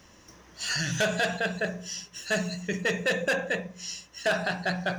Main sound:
laughter